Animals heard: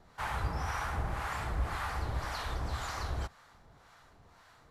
Gray Catbird, Ovenbird